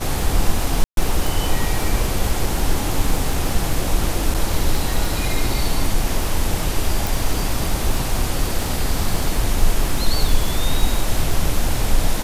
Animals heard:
Eastern Wood pewee, Wood Thrush